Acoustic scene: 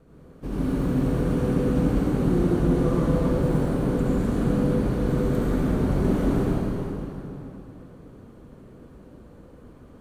subway